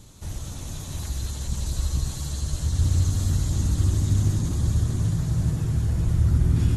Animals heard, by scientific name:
Neotibicen tibicen